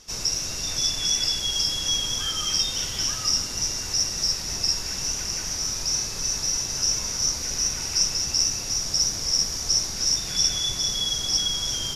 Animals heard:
Amazonian Grosbeak, Black-faced Antthrush, Buff-breasted Wren, Screaming Piha